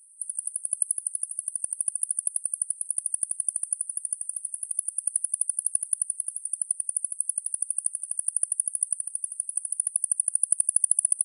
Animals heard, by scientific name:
Decticus albifrons